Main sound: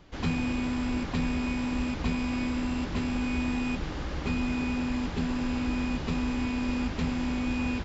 slide rail